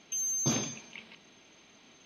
This glitch is a feedback followed by a hard noise and then a rare click. Probably it's a guitar and noise stompbox played by Rafael Pinillos
Captured with the internal microphone of my MacBook Pro during a warm up of BBVN
Big Band of Visual Noise at El Generador. Santa Cruz de Tenerife
noise, feedback, glitch